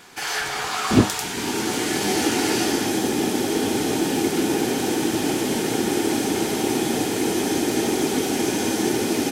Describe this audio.
A mono recording of a tankless water heater burning.
Sounds like a combination of high and low pitched noise.
At the end you hear water running into the sink.
water-heater, noise, gas, burning